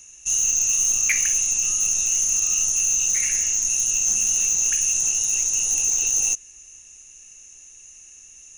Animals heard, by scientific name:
Leptodactylus podicipinus, Pithecopus azureus